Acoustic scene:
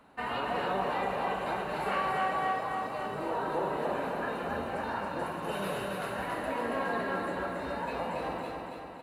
cafe